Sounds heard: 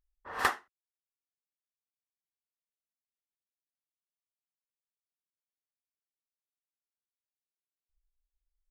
clapping, hands